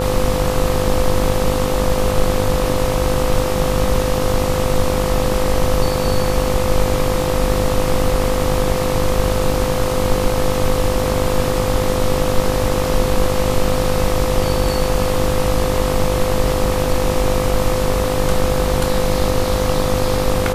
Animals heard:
Black-capped Chickadee, Ovenbird